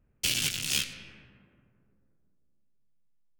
Sparky sounds made from industrial cellotape on a glass pane. Quick, to the point sparky sound for all your dysfunctional sound engineering needs.